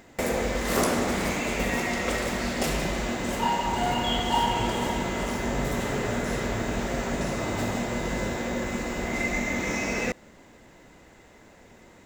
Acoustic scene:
subway station